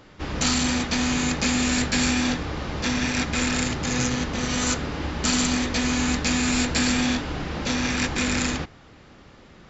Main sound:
slide rail